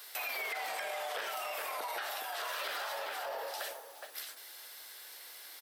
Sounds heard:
bell ringing, footsteps, vacuum cleaner